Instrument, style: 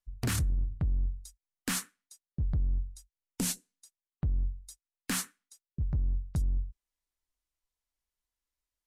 drum kit, hiphop